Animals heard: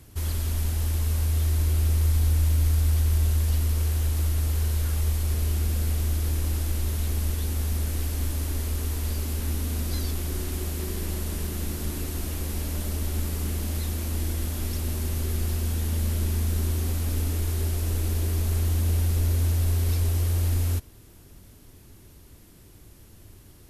Hawaii Amakihi